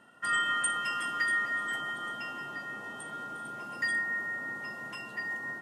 7-11-14 Wind Chimes
Late summer day breeze blowing through redwood trees with birds and wind chimes.
California, Chimes, Day, Trees, Wind, Windy